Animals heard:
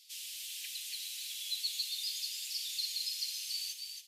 Winter Wren